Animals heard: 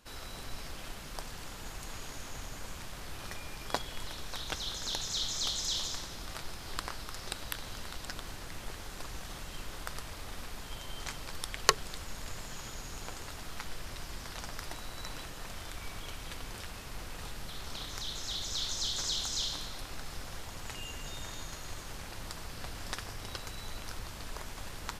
Black-throated Green Warbler, Golden-crowned Kinglet, Hermit Thrush, Ovenbird